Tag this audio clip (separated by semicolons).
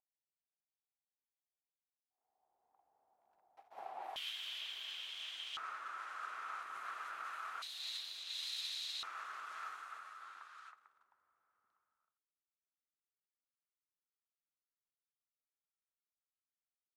CZ; CZECH; fire; fuze; Panska